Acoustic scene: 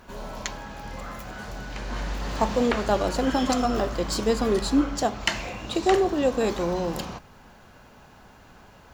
restaurant